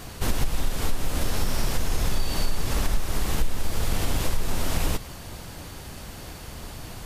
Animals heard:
Black-throated Green Warbler